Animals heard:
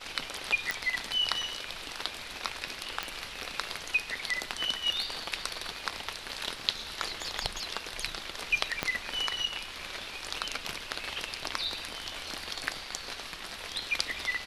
Iiwi